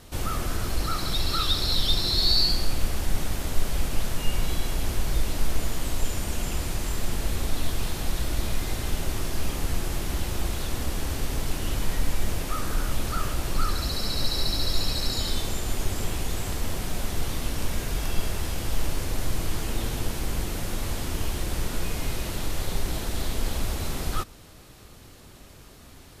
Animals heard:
American Crow, Black-throated Blue Warbler, Blackburnian Warbler, Ovenbird, Pine Warbler, Wood Thrush